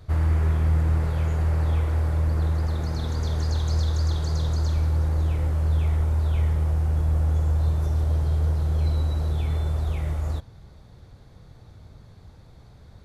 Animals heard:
Black-capped Chickadee, Northern Cardinal, Ovenbird